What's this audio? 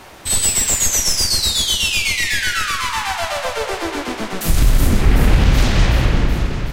explosion a lo toriyama
manga, sinth, phaser, toriyama, explosion, anime